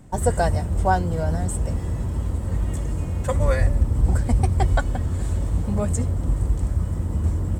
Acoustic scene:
car